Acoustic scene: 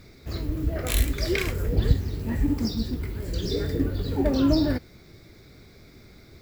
park